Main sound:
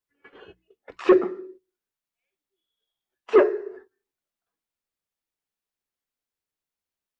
sneeze